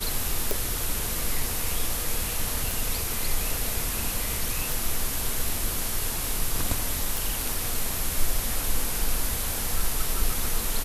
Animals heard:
Erckel's Francolin, Hawaii Amakihi, Red-billed Leiothrix